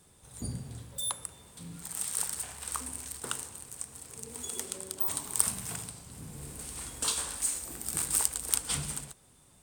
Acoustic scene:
elevator